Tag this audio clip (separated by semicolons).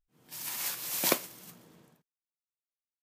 Bag; Effect; Foley